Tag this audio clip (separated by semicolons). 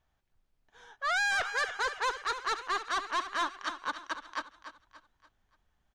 female; giggle; laugh; laughing; laughter; woman